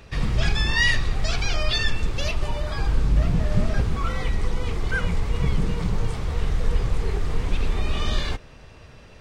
Fowlsheugh Nature clifftop seabird colony
Fowlsheugh is a coastal nature reserve in Kincardineshire, northeast Scotland, known for its seventy metre high cliff formations and habitat supporting prolific seabird nesting colonies, of which you can hear a few. The recording was done in April 2010, using 2 Shure WL183 microphones and a R-09HR recorder.
cliff, flickr, northsea, seagulls, ocean, field-recording, scotland, seabirds